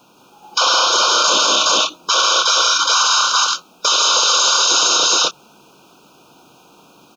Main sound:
sniff